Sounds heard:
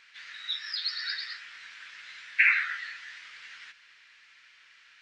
bird, wild animals, animal